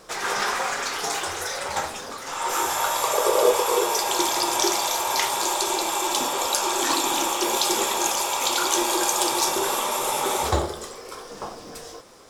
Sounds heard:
running water, toilet flushing